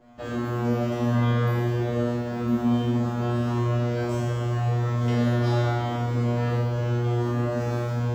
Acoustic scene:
crowded indoor